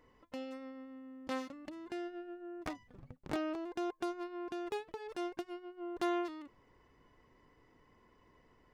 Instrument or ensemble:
acoustic guitar